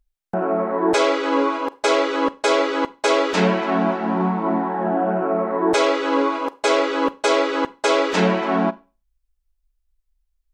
Retro Synth Loop
A loop I recorded and edited with Logic Pro X. Sounds like it could be the start of a rap, but I don't write rap, so here you go.
BPM- 100. Chords- F#m, C#m.
80s, Chopped, Chops, Chord, Eighties, Lead, Logic, Loop, Rap, Synth, Vintage